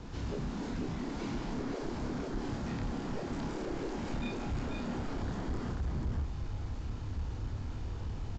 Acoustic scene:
residential area